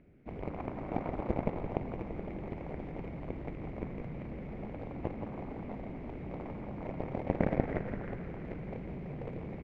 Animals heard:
Downy Woodpecker